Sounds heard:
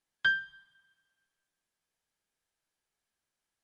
piano, keyboard (musical), musical instrument, music